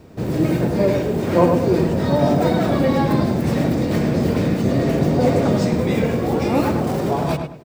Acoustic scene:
crowded indoor